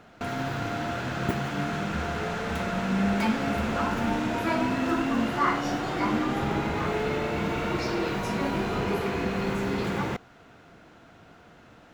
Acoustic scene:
subway